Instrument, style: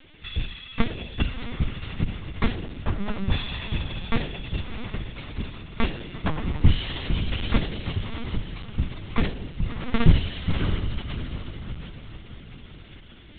drum kit, pop